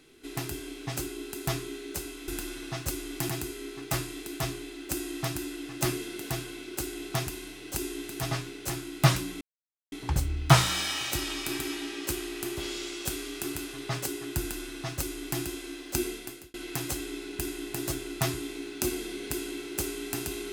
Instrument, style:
drum kit, jazz